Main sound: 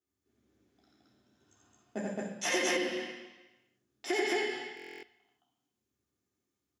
sneeze